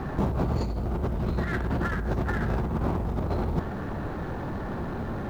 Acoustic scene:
residential area